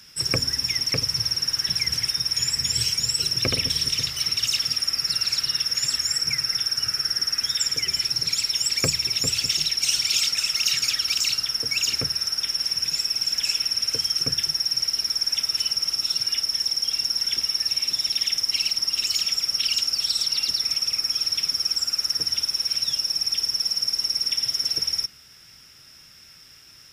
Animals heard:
Gray Wren-Warbler, Red-cheeked Cordonbleu, White-browed Sparrow-Weaver